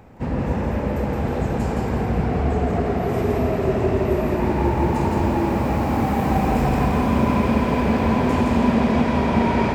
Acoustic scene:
subway station